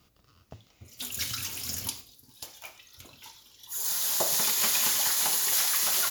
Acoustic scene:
kitchen